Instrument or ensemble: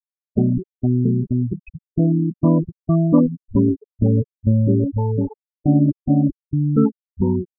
acoustic guitar